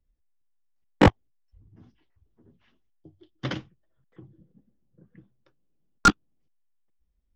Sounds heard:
footsteps, window open close